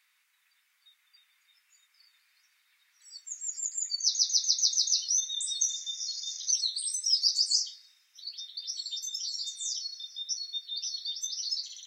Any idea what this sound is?
Dawn Chorus - Birdsong - London - UK
A mono recording of a Friday morning dawn chorus, 5 a.m.
nature, spring, blackbird, early, chorus, field-recording, robin, coaltit, dawn, naturesound, birdsong, bird, morning, birds